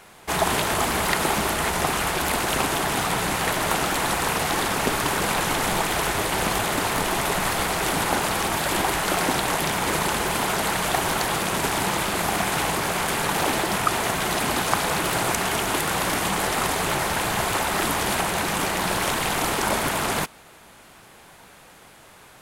0289 Cheonggye stream 4
Water from Cheonggyecheon stream.
20120608